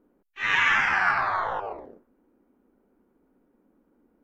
A UFO landing.